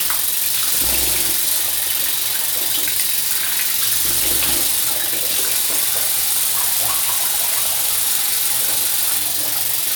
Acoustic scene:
restroom